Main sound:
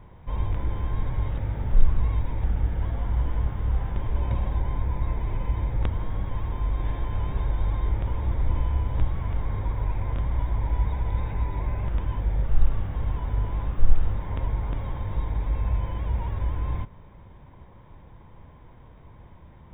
mosquito